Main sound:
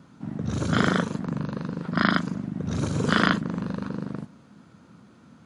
snoring